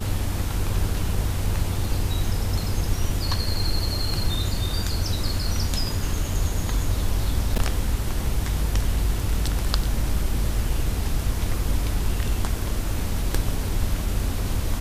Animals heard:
Ovenbird, Winter Wren